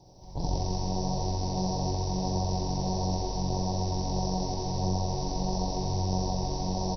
LOW DRONE 002
One of a series I recorded for use in videao soundtacks.